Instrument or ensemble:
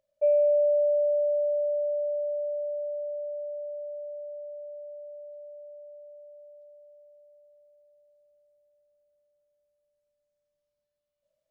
vibraphone